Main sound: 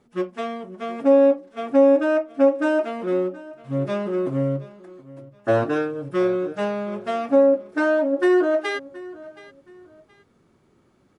saxophone